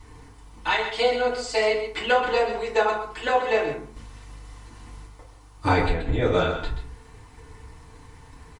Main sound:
speech